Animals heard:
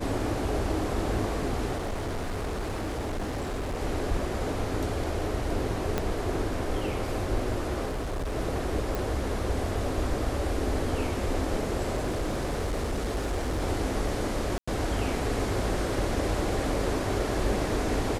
Veery